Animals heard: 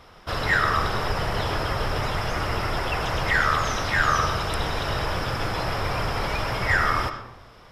Slate-colored Boubou